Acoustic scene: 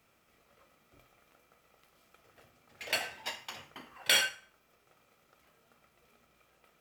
kitchen